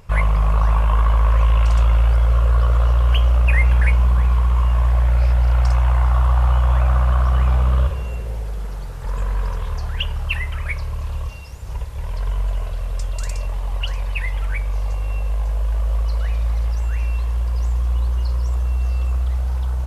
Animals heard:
Sulphur-breasted Bushshrike